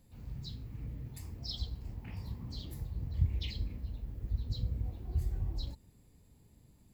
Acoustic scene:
park